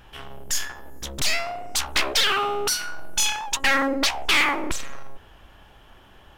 Dirty string like pattern .
Analog, DIY, Modular, Pattern